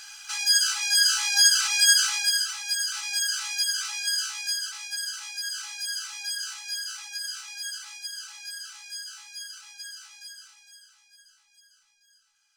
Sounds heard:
alarm